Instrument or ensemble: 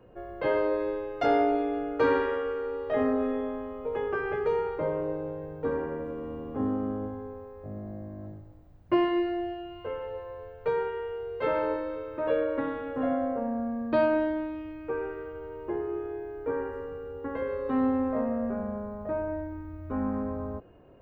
solo piano